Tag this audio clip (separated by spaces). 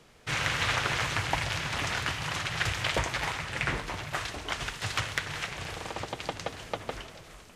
ambience background-sound